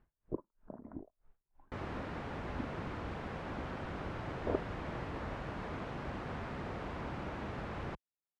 eaten by monster1
eat, eating, evil, horror, meal, monster, swallow